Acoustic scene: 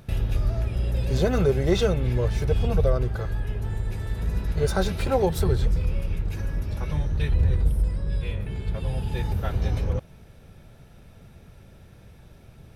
car